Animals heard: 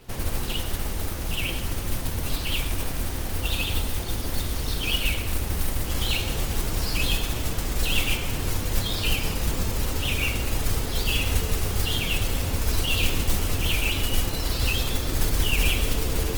Hermit Thrush, Ovenbird, Red-eyed Vireo